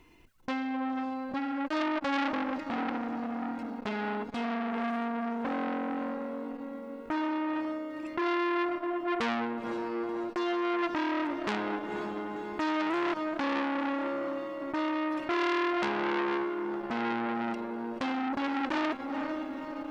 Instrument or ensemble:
acoustic guitar